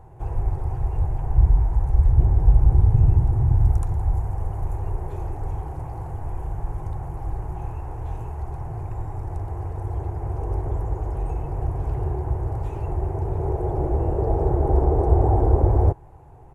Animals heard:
Common Grackle